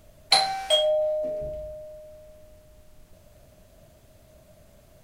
a simple door bell